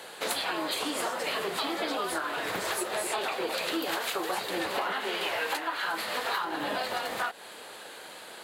London Underground: Circle line ambience
Sound of the Circle Line on the London Underground 'Tube' system. Recorded with binaural microphones on the train.
metro, england, train, station, subway, binaural, departing, field-recording, rail, transport, underground, london, railway-station, platform, arrival, railway, trains, london-underground, headphones, departure, tube, announcement